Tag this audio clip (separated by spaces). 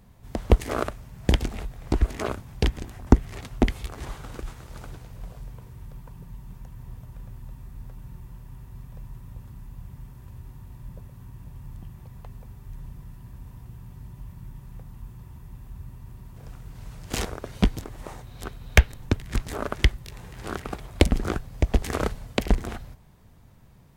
floor tile footsteps